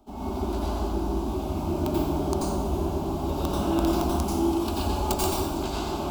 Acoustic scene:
street